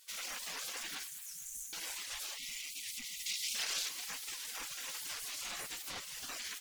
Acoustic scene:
cafe